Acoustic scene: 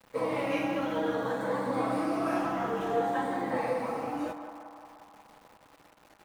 crowded indoor